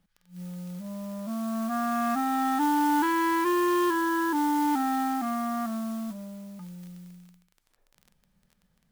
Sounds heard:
wind instrument and woodwind instrument, musical instrument, music